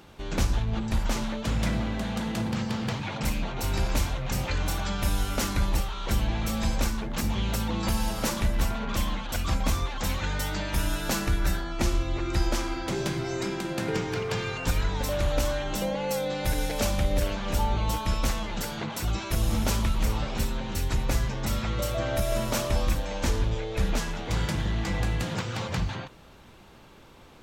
Easy Flow Rockaloop 84BPM
A short clip from one of my Original Compositions.
Equipment used: Audacity, Yamaha Synthesizer, Zoom R8 Portable Studio, Hydrogen and my gronked up brain.
BPM, Electro, Country, Music, EDM, House, Audio, Clips, Jam, 85, Blues, Beats, Rap, Keyboards, Traxis, Original, Rock, Dubstep